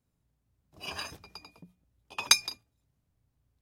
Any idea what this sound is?
Box Of Bottles Take Out FF250
A quick box slide, low scraping noise (wood), followed by glass bottles shaking and tinging with the movement. 1 high pitched ting, glass-on-glass.